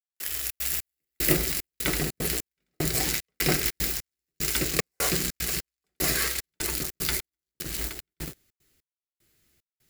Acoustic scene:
kitchen